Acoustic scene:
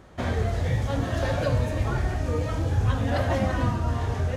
restaurant